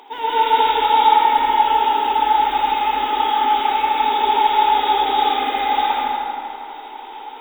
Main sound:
mosquito